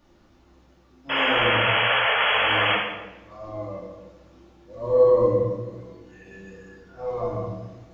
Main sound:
sigh